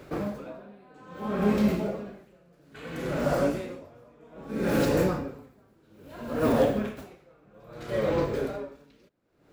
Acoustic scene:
crowded indoor